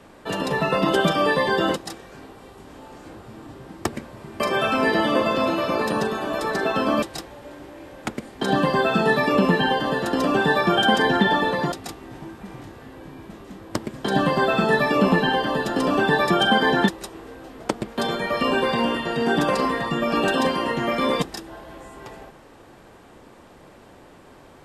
WOF slots5
Casino background noises, slot machine noises, clicking,